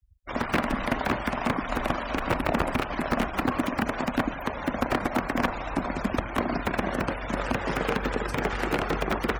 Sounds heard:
rain, water